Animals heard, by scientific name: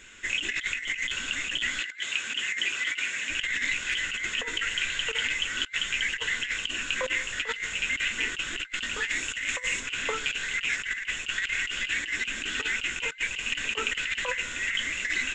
Boana bischoffi, Boana faber, Leptodactylus latrans, Scinax perereca, Sphaenorhynchus surdus